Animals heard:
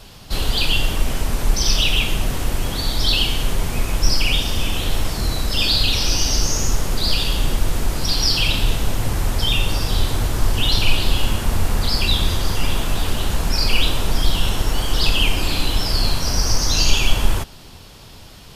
Black-throated Blue Warbler, Black-throated Green Warbler, Red-eyed Vireo